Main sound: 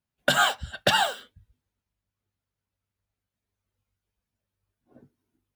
cough